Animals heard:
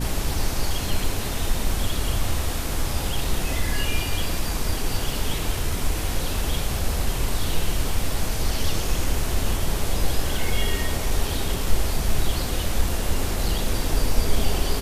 Red-eyed Vireo, Wood Thrush, Yellow-rumped Warbler